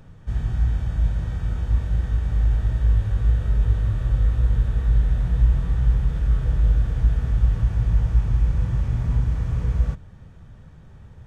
Dark evolving drone with sound of machines.